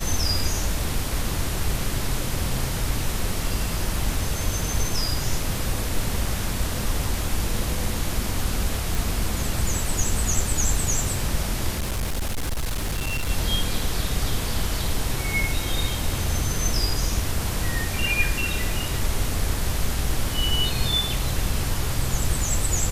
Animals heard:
Black-and-white Warbler, Black-throated Green Warbler, Hermit Thrush, Ovenbird